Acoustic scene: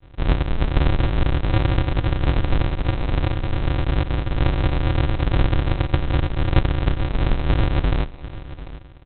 subway station